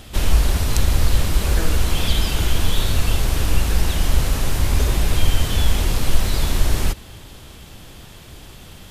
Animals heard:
Blue Jay, Red-eyed Vireo, Scarlet Tanager